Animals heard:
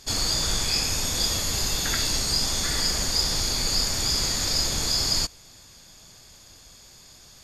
unidentified bird